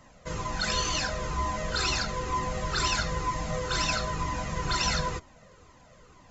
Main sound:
slide rail